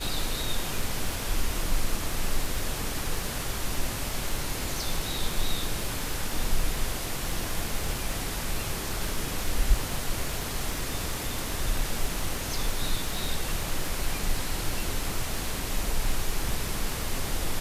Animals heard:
Mountain Chickadee, Yellow-rumped Warbler